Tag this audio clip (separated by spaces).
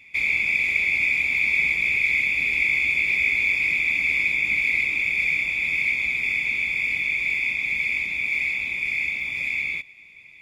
sherman-island california crickets ambient